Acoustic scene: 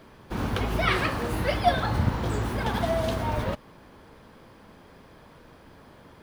park